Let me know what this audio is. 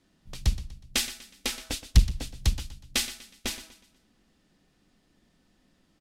4/4 beat 120bpm
120bpm, 4, beat, drum, drum-loop, drums, loop, rhythm, rhythmic